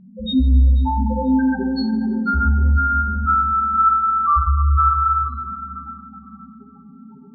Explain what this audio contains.
xmas bellis5
Especially for Christmas. These sounds are made with vst instruments by Hörspiel-Werkstatt HEF
x-mas, instrument, weihnachten, effect, holiday, wonderland